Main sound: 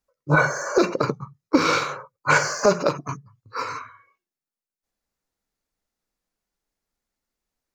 laughter